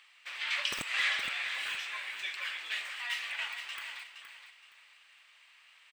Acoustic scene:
restaurant